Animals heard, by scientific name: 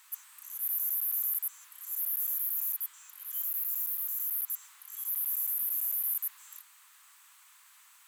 Myopsalta mackinlayi